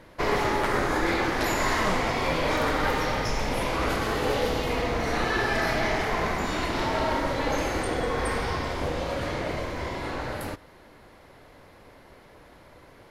Large Hall Ambiance with School Children
A large group of school children are gathered in a library entrance hall. It's a large reverberant space. I walk up some stars away from the crowd and the reverberence changes. A child discovers they can make squeaking sounds with their shoes (annoying, unless you are recording, then it's great :).
binaural, ambiance, school-children, reverberant, crowd, people, field-recording